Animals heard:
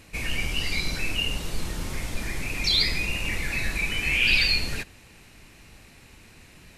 Red-billed Leiothrix